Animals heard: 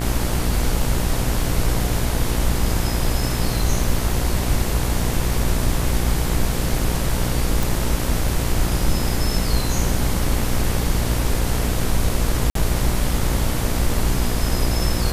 Black-throated Green Warbler